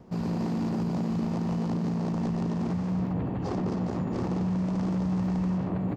stone castle horror flick
Samples used:
a microwave
a child's time-stretched and reversed bellow
church bells and a couple other samples
Mention me and send me your work if you used this in anything.
ANY feedback is welcome
sound, track, dark, eerie, horror, ominous, soundscape, film